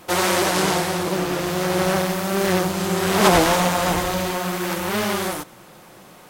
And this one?
drone DJI
DJI quadrotore drone flying with variations around the microphone.
Recorded with Schoeps MS, reduced to LR stereo
recorded on Sounddevice 633
France, 2021
DJI, drone, field-recording